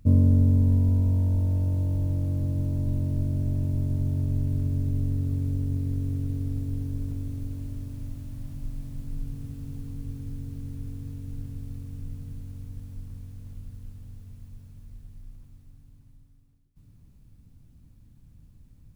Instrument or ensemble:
grand piano